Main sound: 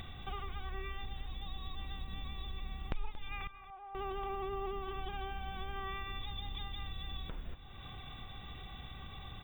mosquito